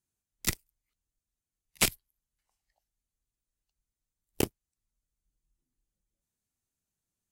Recorded celery snapping in Audio Booth, with Zoom H2 portable recorder, for use as Foley broken bones sound. Edited with Audacity.
Recorded in isolation Audio Booth